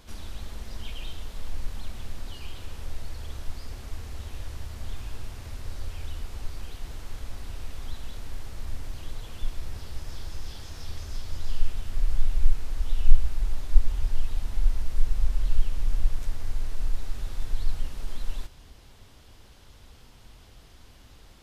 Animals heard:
Ovenbird, Red-eyed Vireo